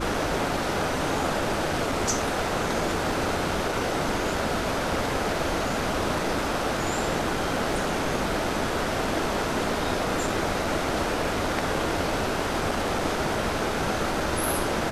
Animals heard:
Rufous-capped Warbler